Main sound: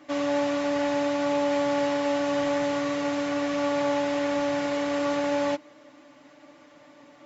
fan